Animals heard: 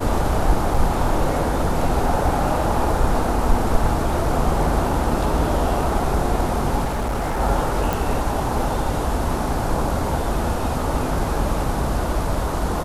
Red-winged Blackbird